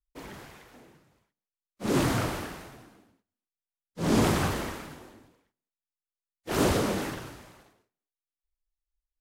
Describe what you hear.
Water Whoosh
swash, woosh, swhish, swish, swosh, water, whoosh